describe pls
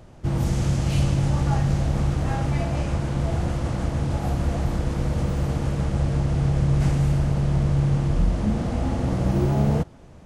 One of a series of recordings made on a bus in florida. Various settings of high and lowpass filter, mic position, and gain setting on my Olympus DS-40. Converted, edited, with Wavosaur. Some files were clipped and repaired with relife VST. Some were not.